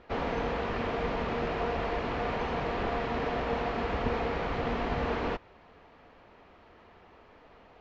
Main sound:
fan